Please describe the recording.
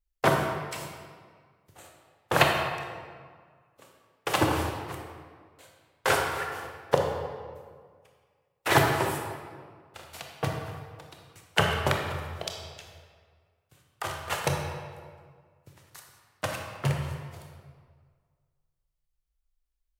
soft impact
sound made by dropping a hoody knotted and tightened into a ball being dropped on a couch, carpet floor and a pillow
dispose, drop, fabric, foley, garbage, ground, hit, impact, pillow, rubbish, soft, textile, thud